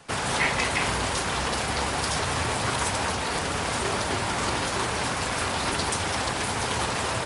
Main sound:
rain